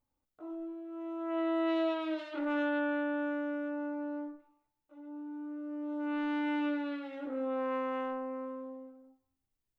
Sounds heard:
brass instrument, musical instrument, music